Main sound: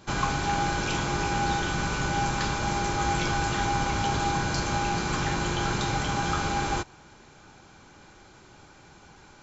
pump